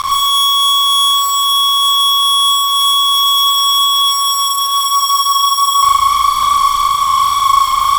Flute Dizi C 085 C#7
Flute Dizi C all notes + pitched semitones
C, Dizi, Flute